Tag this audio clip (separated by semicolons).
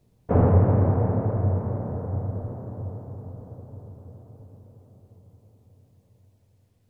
Air; alarm; Army; Bomb; design; Distance; Effect; FX; Game; High; Movie; Quality; Raid; sfx; Siren; sound; War; WW2